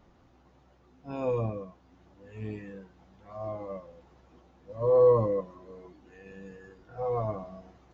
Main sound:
sigh